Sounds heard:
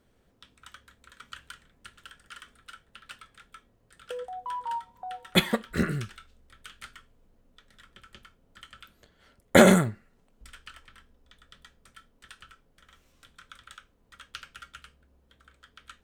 keyboard typing, phone ringing